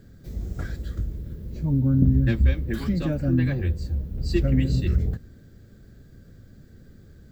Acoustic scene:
car